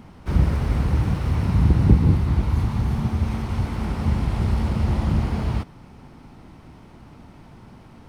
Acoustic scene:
street